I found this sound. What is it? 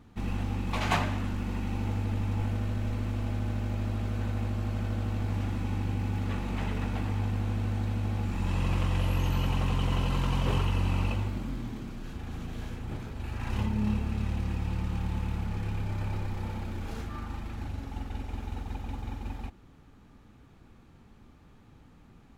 A bulldozer working on the street, recorded with MXL Cube Drum microphone -> Focusrite 2i4.